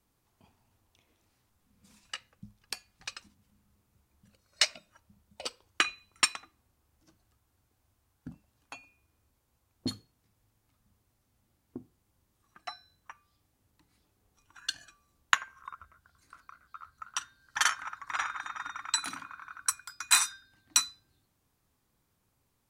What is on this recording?
teatime serving tea carolyn
proper bone china tea service - clinks nicely
drink, tea, people, recording